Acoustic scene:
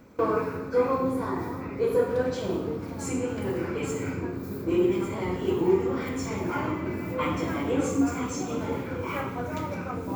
subway station